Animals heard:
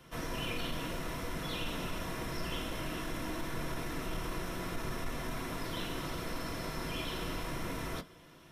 Pine Warbler, Red-eyed Vireo